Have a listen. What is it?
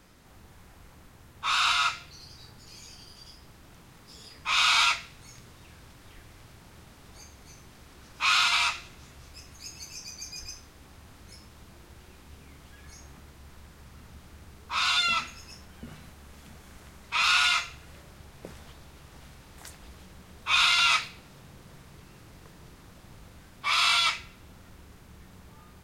AJR0081 backyard atmos lone cockatoo calling for first half
Recorded in my backyard. A single cockatoo sitting in a tree calling for the first half of the recording, then just background atmos.
ambience, atmos, atmosphere, background-sound, backyard, cockatoo, natural